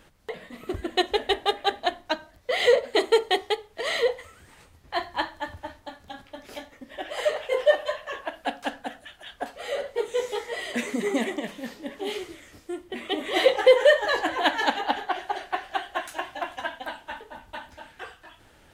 Actors laughing for a theatrical soundscape recorded in a quiet room on a Tascam field recorder. April 2007